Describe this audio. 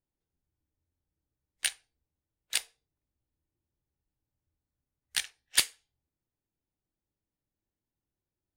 Taurus G2c Misc. Foley
Miscellaneous magazine release, reload, racking, and handling of my 9mm Taurus G2c. Multi-purpose. Recorded indoors using a Blue-Yeti microphone. Cleaned in Audacity.
9mm, action, firearm, foley, game, glock, gun, handgun, handle, handling, metal, military, misc, miscellaneous, pistol, police, rack, racking, reload, shooter, slide, Taurus, war, weapon